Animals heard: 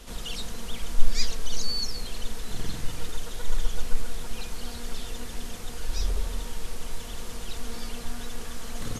Chukar, Hawaii Amakihi, House Finch, Warbling White-eye